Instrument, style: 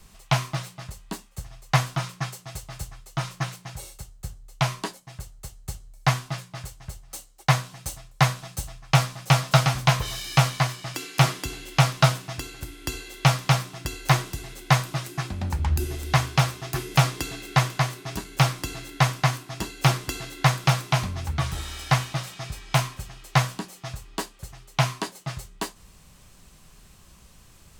drum kit, latin